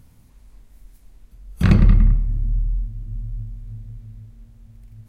Deep Hit
Recorded with Zoom H1 and contact microphone. Hitting the wooden body of a small raft with my palm
boat, hit, percussion